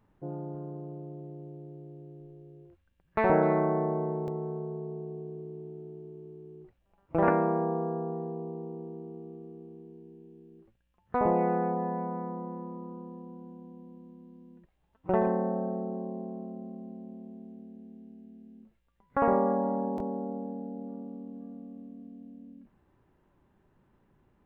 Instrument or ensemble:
electric guitar